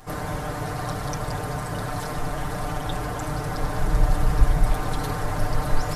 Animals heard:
American Goldfinch